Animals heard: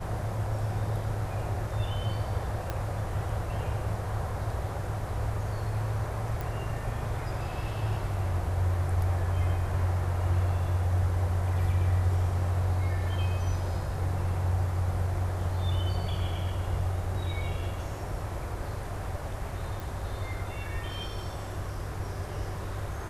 Wood Thrush, unidentified bird